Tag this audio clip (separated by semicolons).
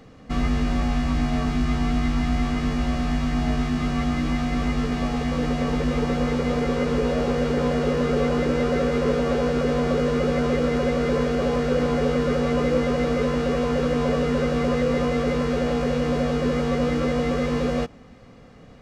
suspenseful; Movie; Film; Spooky; Ambience; Dark; Drone; Free; Ambiance; Horror; Atmosphere; Cinematic; Ambient